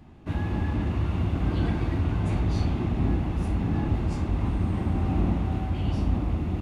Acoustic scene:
subway